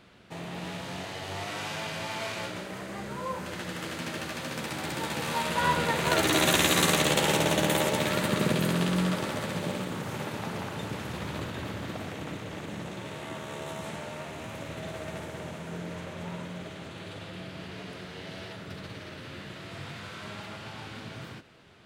three socooters passing by.
city, sevilla